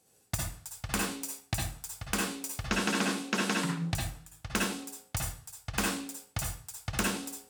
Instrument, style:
drum kit, rock